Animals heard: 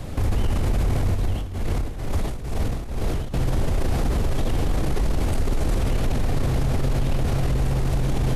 Red-eyed Vireo